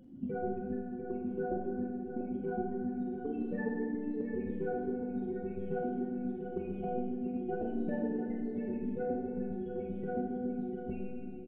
globe run synth
synth like u running the globe
loop, electro, synth, waldorf, electronic, arpeggio